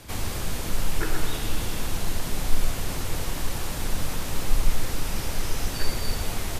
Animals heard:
Black-throated Green Warbler